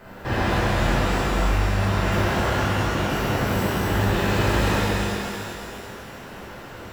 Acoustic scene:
street